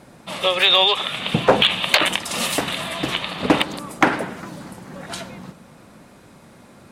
Navigace vysilackou
Navigating a crane with a walkie talkie
crane, navigation, talkie, walkie